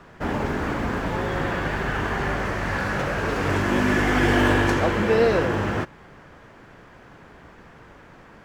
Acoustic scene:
street